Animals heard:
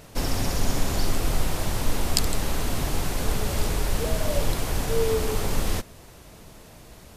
Mourning Dove, Northern Parula